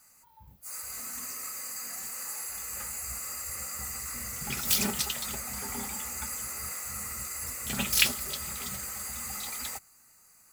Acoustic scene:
restroom